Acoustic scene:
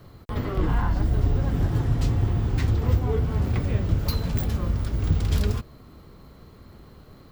bus